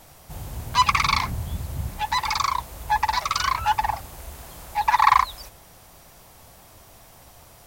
Kurki, ylilento / Crane, two cranes fly above crying, some small birds in the bg
Kaksi kurkea ääntelee lentäessään yli. Lopussa kuuluu myös pikkulintuja.
Paikka/Place: Kanada / Canada / Baker Lake
Aika/Date: 18.06.1986
Bird, Birds, Crane, Field-Recording, Finnish-Broadcasting-Company, Flypast, Kurjet, Kurki, Lento, Linnut, Nature, Soundfx, Tehosteet, Yle, Yleisradio